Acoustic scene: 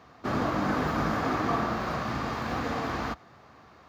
residential area